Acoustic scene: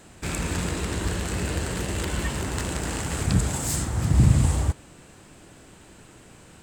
residential area